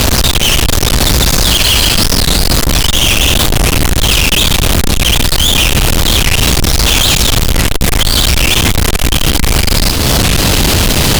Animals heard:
Chestnut-sided Warbler, Pine Warbler, Red-eyed Vireo, Rose-breasted Grosbeak